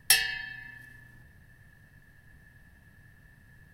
sound is me hitting a half full metal canister with a spoon (another clang than the first file for variety)